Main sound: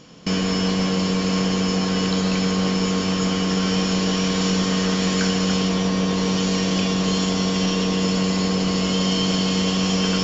pump